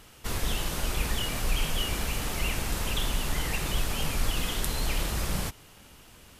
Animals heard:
American Robin